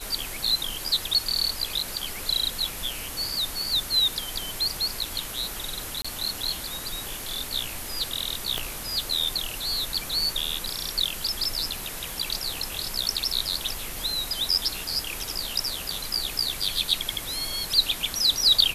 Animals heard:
Eurasian Skylark, Hawaiian Hawk